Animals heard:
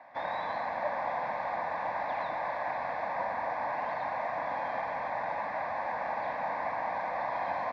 Blue Jay, Blue-headed Vireo, Eastern Wood pewee